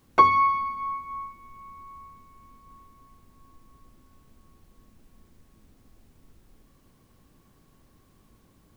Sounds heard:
piano, keyboard (musical), musical instrument, music